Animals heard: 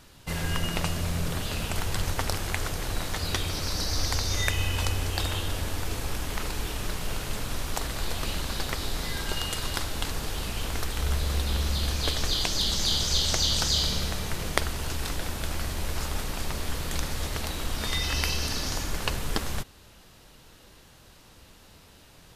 Black-throated Blue Warbler, Ovenbird, Red-eyed Vireo, Wood Thrush